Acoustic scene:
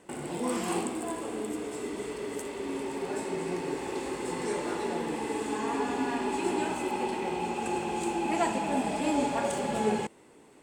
subway station